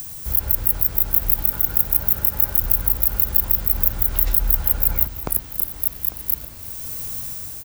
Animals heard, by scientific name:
Decticus verrucivorus